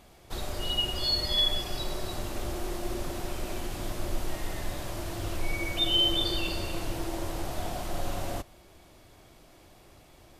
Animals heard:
Hermit Thrush, Ovenbird